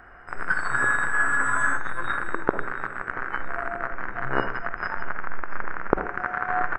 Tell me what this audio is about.
A couple of variations that began with simply feeding back the various modules in Gleetchlab upon themselves. There is no external output but there is some Reaktor effects for good measure.
digital, gleetchlab, glitch, noise, reaktor, space